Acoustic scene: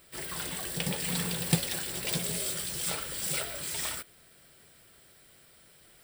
kitchen